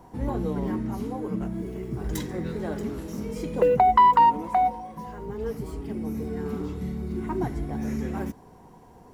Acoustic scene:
crowded indoor